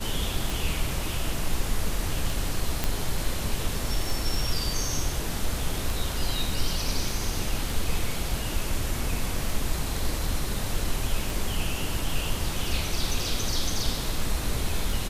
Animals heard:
American Robin, Black-throated Blue Warbler, Black-throated Green Warbler, Ovenbird, Scarlet Tanager, Veery